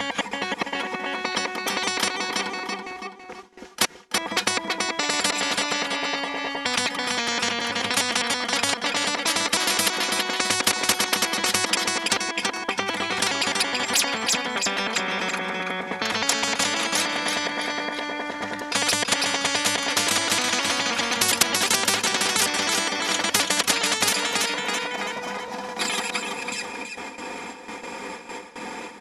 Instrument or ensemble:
acoustic guitar